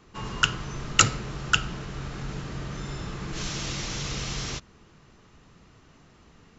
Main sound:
valve